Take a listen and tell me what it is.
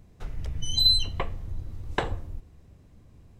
A mono recording of a fairly squeaky wooden door with a metal knocker opening. This was recorded on a Fostex FR-2 LE with AT897 mic.
wooden, opening, squeak, door, knocker